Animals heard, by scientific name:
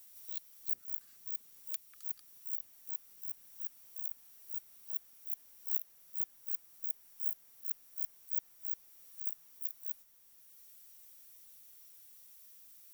Metrioptera saussuriana